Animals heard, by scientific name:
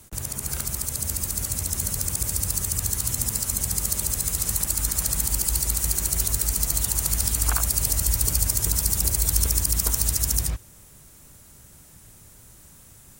Omocestus viridulus